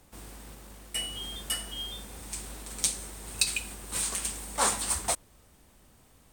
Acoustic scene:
kitchen